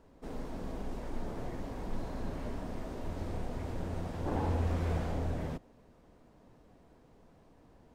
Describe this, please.
indoors empty bar noisy ambient 1
empty, indoors, noisy